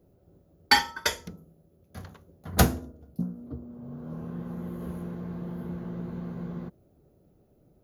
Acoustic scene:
kitchen